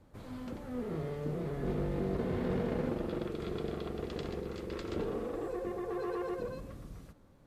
MICHEL Elisa 2017 2018 Creaking
I recorded a creaking door, reduced the noise and slowed it down.
Ce son est continu et varié (V). Il est nodal, le timbre est terne, très grave. Le grain est rugueux, l’attaque n’est pas violente. Les hauteurs de ce son sont glissantes (variation serpentine). Le profil de masse est calibré, tout étant à la même hauteur.
scaring, monster, door-creaking, creaking